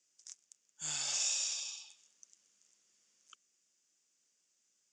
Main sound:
sigh